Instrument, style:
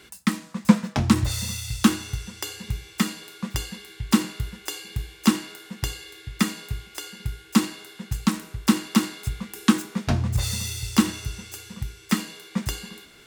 drum kit, rock